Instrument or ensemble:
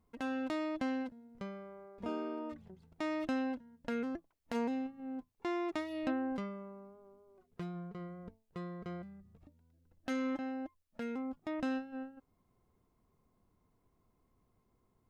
acoustic guitar